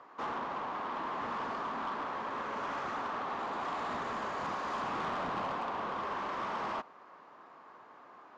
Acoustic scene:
street